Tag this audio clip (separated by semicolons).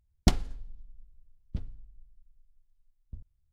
break; breaking-glass; indoor; window